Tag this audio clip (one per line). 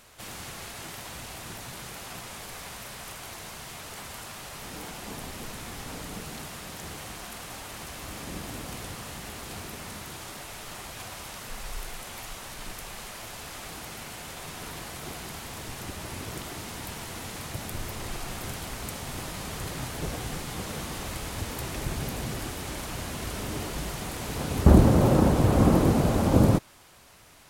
film
thunderstorm
Regen
rainstorm
field-recording
Summerstorm
Donner
thunder
noir
rain
Sommergewitter
normal